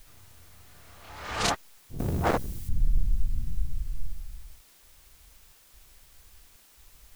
Ship into hyperspace
a space ship starting up and going into hyperspace
Sci, Fi, Game, Sound, Effect